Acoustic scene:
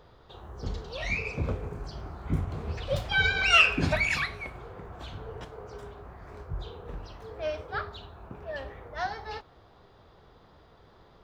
park